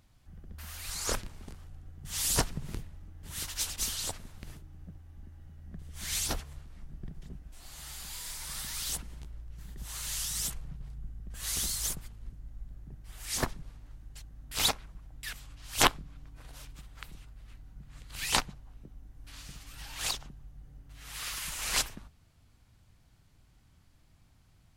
Finger Dragged Across winter Jacket
Finger being dragged on a noisy winter jacket.
cloth, clothes, clothing, fabric, Jacket, material, movement, Noisy, nylon, rubbing, rustling, swhish, swish, textile, texture, Waterproof, Winter